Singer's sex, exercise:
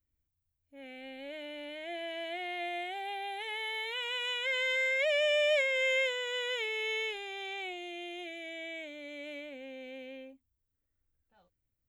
female, scales